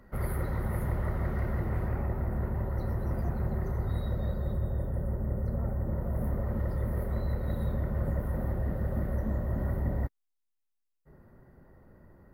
Truck sound motor
car, motor, truck, vehicle